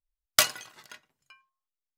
Clay jar falls and breaks.